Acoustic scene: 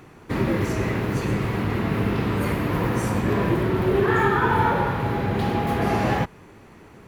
subway station